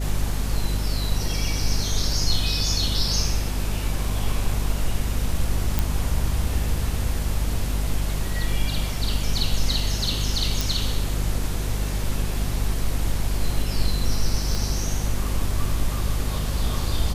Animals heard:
American Crow, American Robin, Black-throated Blue Warbler, Common Yellowthroat, Ovenbird, Wood Thrush